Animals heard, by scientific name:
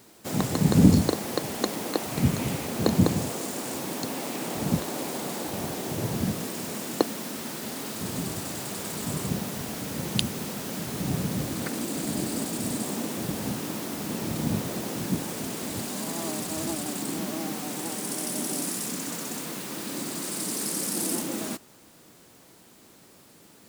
Chorthippus eisentrauti